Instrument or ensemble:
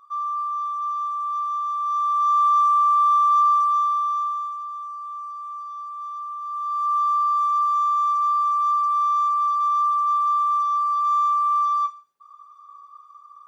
baroque soprano recorder